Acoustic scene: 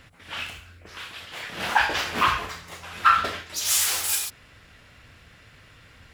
restroom